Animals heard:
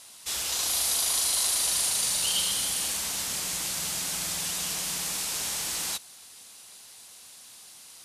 Blue-headed Vireo, Red Squirrel